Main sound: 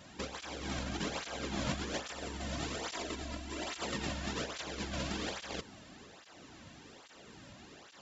fan